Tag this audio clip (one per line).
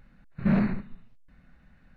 baseball
play
swing
swinging